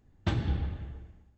Deep metal clang
A deep metallish sound I used for the menu of some computer game once...